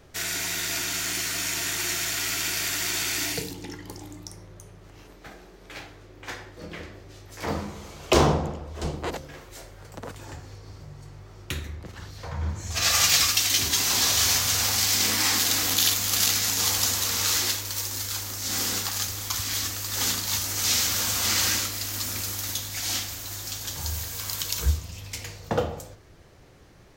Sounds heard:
door open close, footsteps, running water